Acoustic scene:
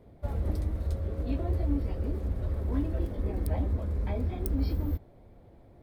bus